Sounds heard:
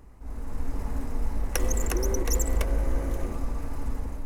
printer, mechanisms